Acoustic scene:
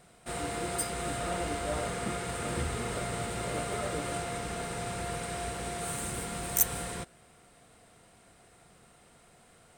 subway